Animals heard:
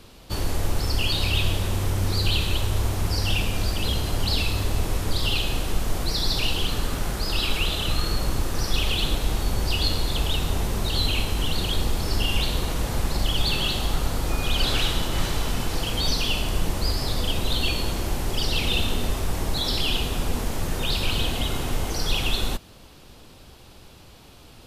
Eastern Wood pewee, Hermit Thrush, Red-eyed Vireo